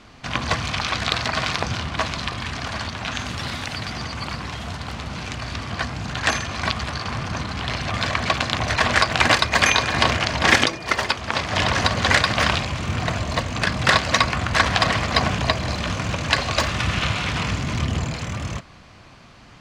Bicycling Onboard Trail
Trail, Onboard, Bicycling